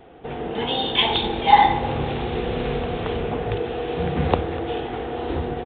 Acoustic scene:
elevator